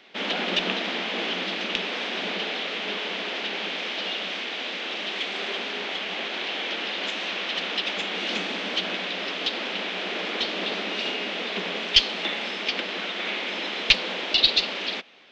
AMB S Ext Flagpole Wind Birds
This is a nice recording of a flagpole in front of the country court house. Birds and wind, and the occasional clank of the rope on the pole.
Recorded with: Fostex FR2Le, AT BP 4025 stereo mic
clank, cloth, flag, flagpole, rope